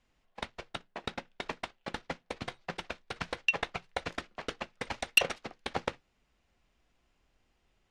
I recorded , this sound using the sand box , that was available to me in the SoundBooth on my campus. I created the horses hoof running sound, by stomping a wooden block into the sand box repetitively and I tried to mimic how a horse would run or move. I also played around with the pacing of the sound recording. So it can be used for a horse that is speeding up and slowing down.